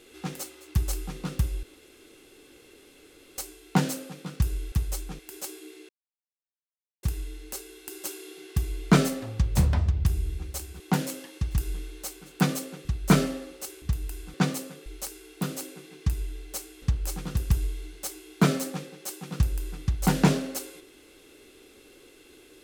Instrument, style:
drum kit, jazz